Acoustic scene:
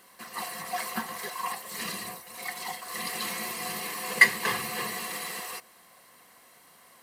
kitchen